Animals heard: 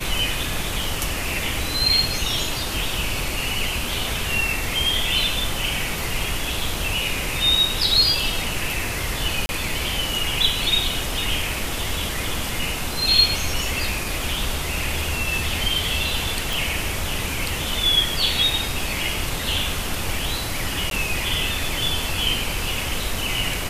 American Robin, Hermit Thrush